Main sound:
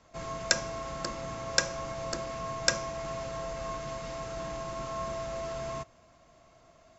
valve